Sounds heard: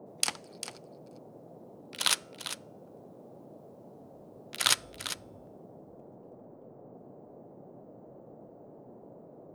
camera, mechanisms